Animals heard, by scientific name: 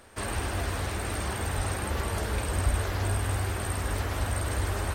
Tettigonia viridissima